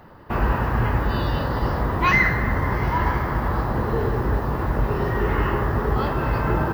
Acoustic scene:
residential area